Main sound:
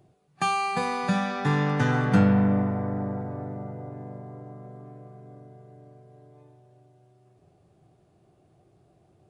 guitar